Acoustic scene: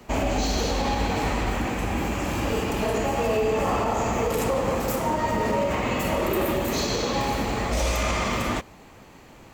subway station